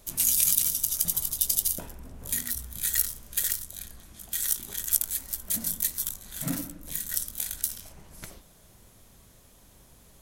Mysound CEVL Thalyson
Sharpener with pencil points
2013, Lamaaes